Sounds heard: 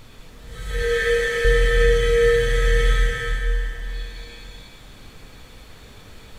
glass